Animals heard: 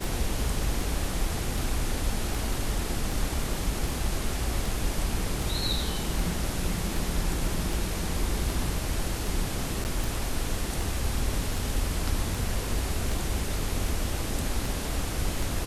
Eastern Wood-Pewee